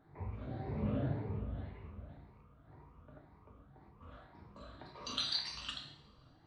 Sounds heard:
keychain, wardrobe drawer open close